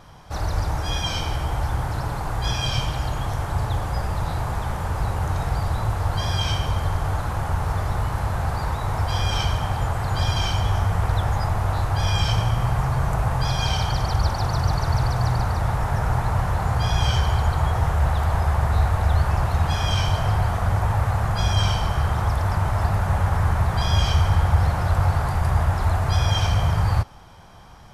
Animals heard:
Blue Jay, Song Sparrow, Swamp Sparrow